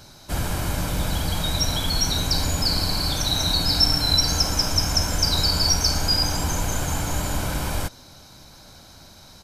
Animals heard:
Winter Wren